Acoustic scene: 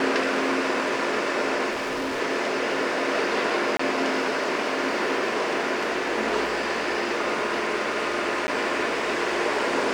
street